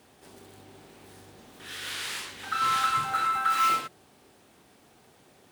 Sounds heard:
phone ringing, window open close